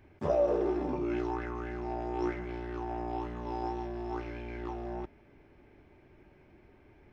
Recorded approx 5 seconds of simple tone on 5-ft didgeridoo